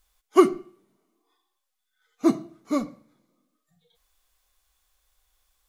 Various vocal grunts of a male fighting, punching or kicking. Could be also used for other sports, or as an effort sound.
Just giving back to the community :)